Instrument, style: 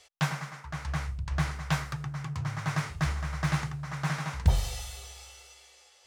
drum kit, hiphop